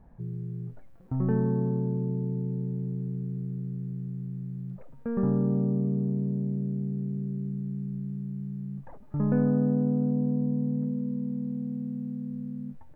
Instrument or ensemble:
electric guitar